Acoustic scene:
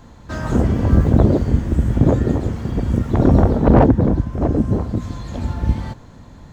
street